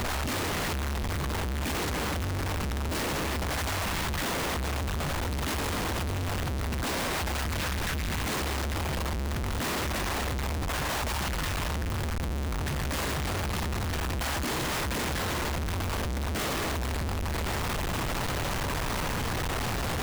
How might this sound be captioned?
Raw audio of a fireworks display at Godalming, England. I recorded this event simultaneously with a Zoom H1 and Zoom H4n Pro to compare the quality. Annoyingly, the organizers also blasted music during the event, so the moments of quiet are tainted with distant, though obscured music. Crackling fireworks can be heard.
An example of how you might credit is by putting this in the description/credits:
The sound was recorded using a "H1 Zoom recorder" on 3rd November 2017.